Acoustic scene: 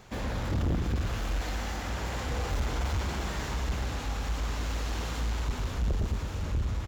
street